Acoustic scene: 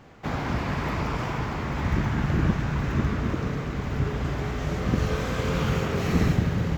street